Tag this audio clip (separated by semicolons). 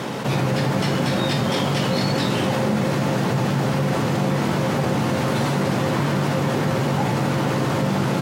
bird; home; thailand; traffic